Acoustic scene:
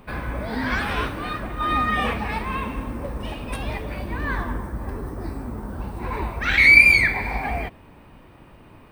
park